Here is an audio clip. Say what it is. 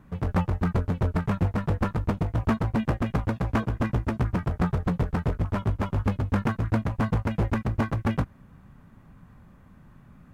Arp3LO
Created with a miniKorg for the Dutch Holly song Outlaw (Makin' the Scene)
arp, bass